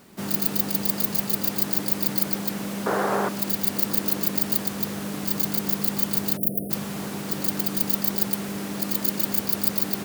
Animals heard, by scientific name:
Vichetia oblongicollis